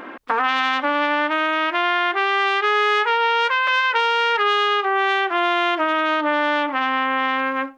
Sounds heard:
trumpet, brass instrument, musical instrument, music